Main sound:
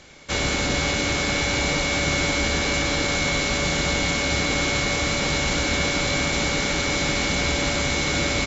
pump